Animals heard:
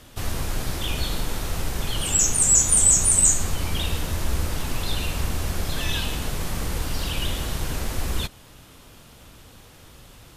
Blackburnian Warbler, Red-eyed Vireo